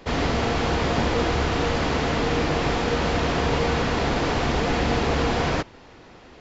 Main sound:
fan